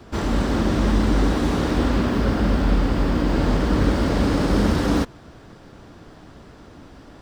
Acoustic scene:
residential area